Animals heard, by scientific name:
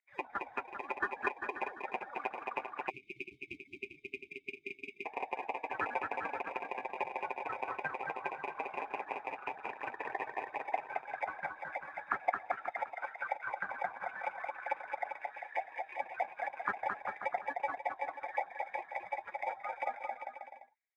Boana bischoffi, Leptodactylus latrans, Physalaemus cuvieri, Sphaenorhynchus surdus